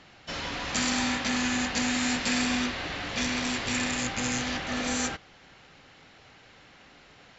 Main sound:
slide rail